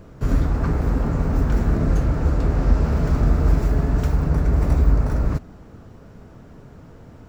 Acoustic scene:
bus